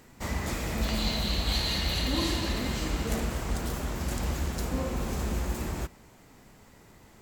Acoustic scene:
subway station